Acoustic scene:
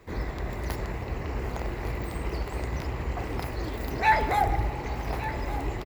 park